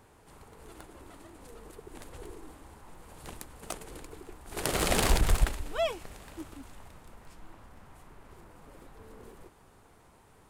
pigeons coo
Pigeons peck feed. Pigeons flutter a bit.
Recorded 2014-02-23.
Recorder: Tascam DR-40.
coo, flap, flapping, flutter, fluttering, pigeons, wings